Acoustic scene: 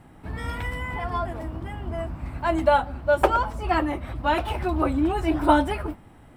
park